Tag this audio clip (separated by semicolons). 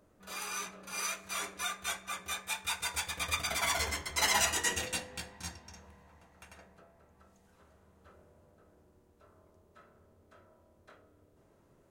fx; sound-effect; piano; acoustic; effect; sound; industrial; horror; soundboard